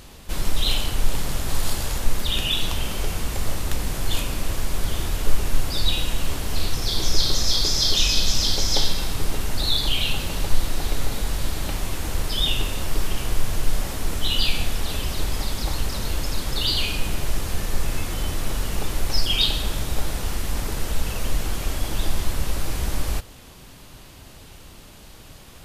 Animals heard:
Ovenbird, Red-eyed Vireo